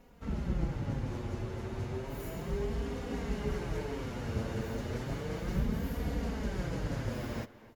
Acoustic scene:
subway station